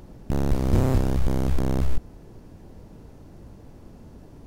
lofi synth piece